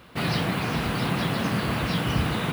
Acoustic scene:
park